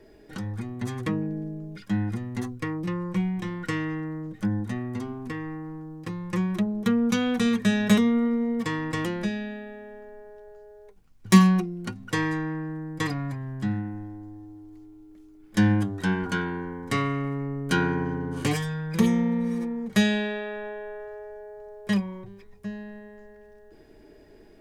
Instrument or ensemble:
acoustic guitar